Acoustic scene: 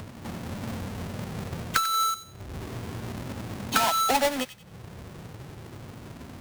car